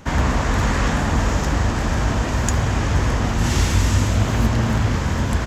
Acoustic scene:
street